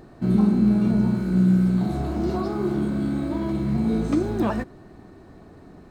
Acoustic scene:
restaurant